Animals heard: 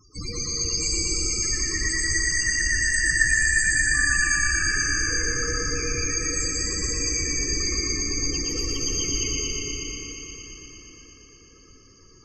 Black-faced Antthrush, Buff-throated Woodcreeper, Gray-fronted Dove, Undulated Tinamou, White-winged Becard